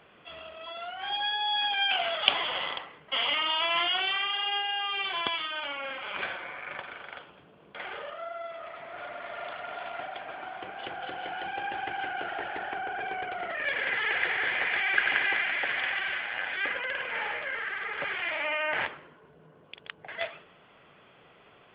door squeak 04 02 11 20
Long door squeak, door opening and shutting
door, opening, squeak